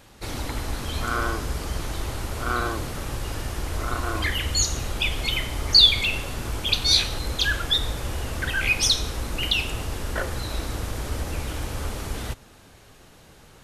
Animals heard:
Gray Catbird